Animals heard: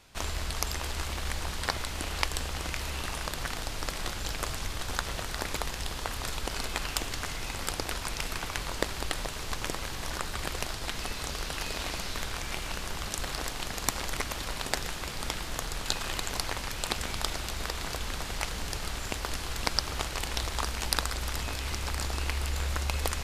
American Robin